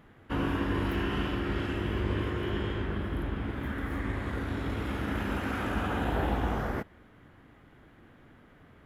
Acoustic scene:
street